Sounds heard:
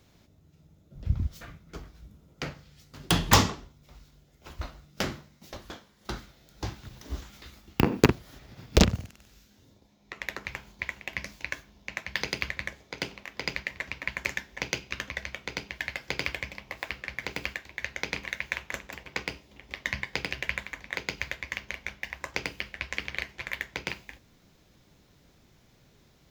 door open close, footsteps, keyboard typing